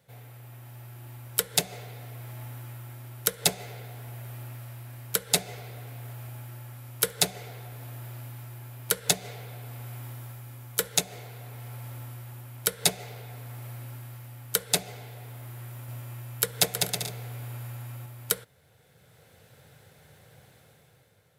Transfer Room Pump (Loud, Clicky, Reverb, Noisy, Heavy)
A short recording of a pump at a water treatment plant. Kind of a cool, loud, regular popping sound (albeit noisy). Recorded on an iphone mic with the Rode Reporter app. Recordings are close, medium, and far distance.
ambience, chunk, click, field-recording, hum, industrial, machine, machinery, mechanical, noise, pop, pump, reverb